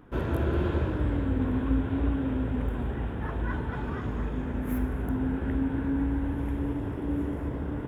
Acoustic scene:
street